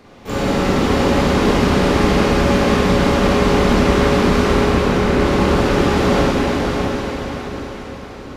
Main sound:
pump